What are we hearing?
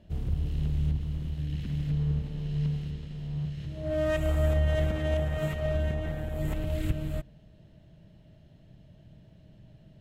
Exploring Dark Places - Atmosphere - by Dom Almond
Dark Atmosphere for game or video